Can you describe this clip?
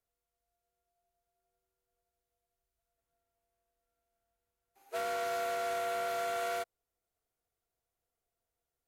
Höyrylaiva, sumutorvi, sumusireeni / A steamboat, tug, foghorn signal 3x, siren
Höyryhinaaja 'Lauri'. Rannalta 30 m etäisyydeltä laivan sireeni, huuto 3 x.
Paikka/Place: Suomi / Finland / Savonlinna, Saimaa
Aika/Date: 23.08.1975
Laiva, Ship, Yle, Sireeni, Laivat